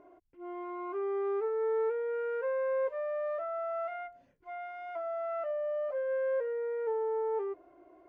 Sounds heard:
wind instrument and woodwind instrument, musical instrument, music